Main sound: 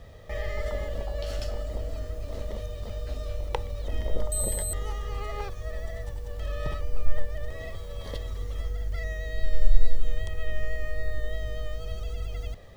mosquito